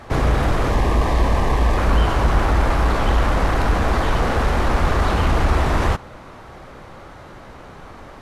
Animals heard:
Red-eyed Vireo